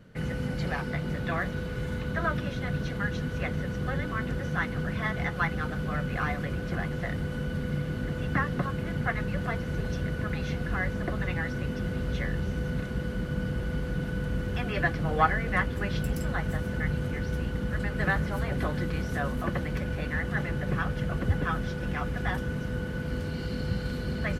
Joined in progress: Pre-flight instructions are given on a commercial flight.